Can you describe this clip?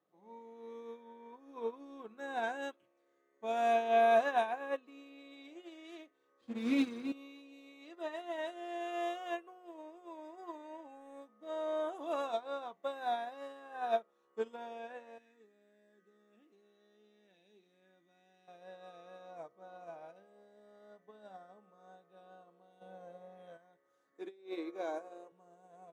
Carnatic varnam by Vignesh in Sahana raaga
Varnam is a compositional form of Carnatic music, rich in melodic nuances. This is a recording of a varnam, titled Karunimpa Idi, composed by Tiruvotriyur Thiyagaiyer in Sahana raaga, set to Adi taala. It is sung by Vignesh, a young Carnatic vocalist from Chennai, India.
carnatic, carnatic-varnam-dataset, iit-madras, music, compmusic, varnam